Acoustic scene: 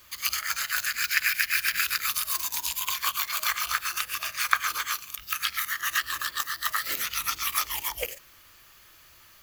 restroom